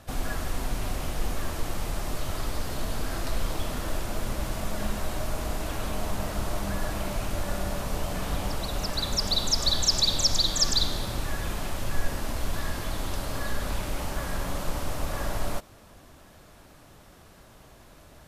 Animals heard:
American Crow, Ovenbird